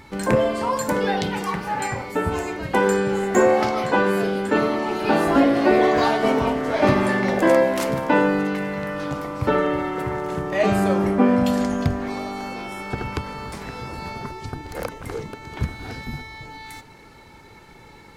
Primary school orchestra tuning up before their Christmas concert. You can hear violins, drums, saxaphone etc and the music teacher (English accent) telling them what to do. The piano comes in about half way through and gently starts to play O Come All Ye Faithful